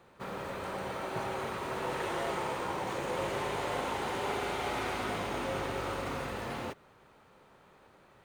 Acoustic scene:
residential area